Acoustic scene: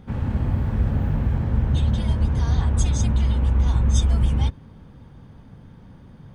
car